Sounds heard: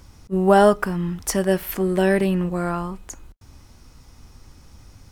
female speech and woman speaking, speech, human voice